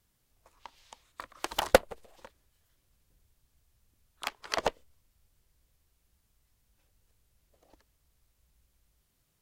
plastic trunking light
plastic trunking foley
foley, trunking